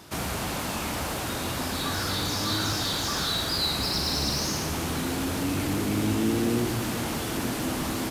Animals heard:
American Crow, Black-throated Blue Warbler, Ovenbird